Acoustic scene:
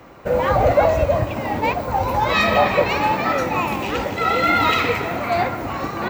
residential area